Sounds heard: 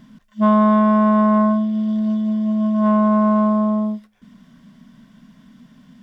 wind instrument and woodwind instrument, musical instrument, music